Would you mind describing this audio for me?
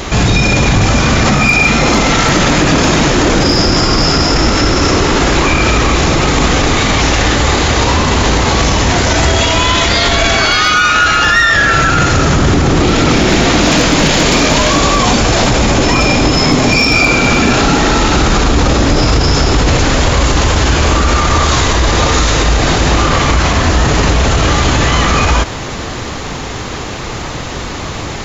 cyclone coneyisland
This is a recording of "The Cyclone" wooden rollercoaster at Coney Island, New York.
coney, nyc, new, island, city, york, rollercoaster